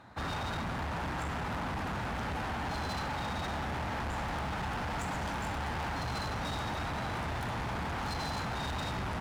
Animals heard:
Black-capped Chickadee